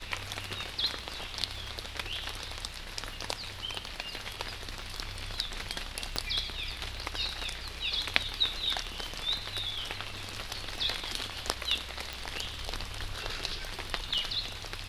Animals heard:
Apapane, Hawaii Amakihi, Iiwi